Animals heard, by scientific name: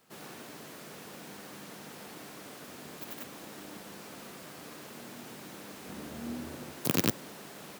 Poecilimon chopardi